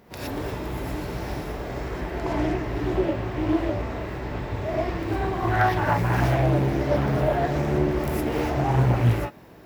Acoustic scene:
residential area